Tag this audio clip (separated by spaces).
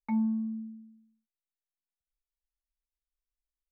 marimba percussion instrument wood